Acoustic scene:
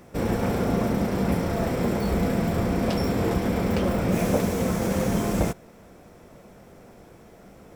subway